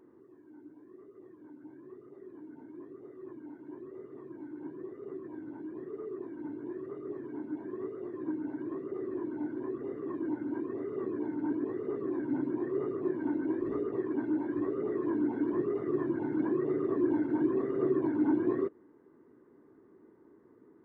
Adriana Lopez - Spaceship
Spaceship sound created from silence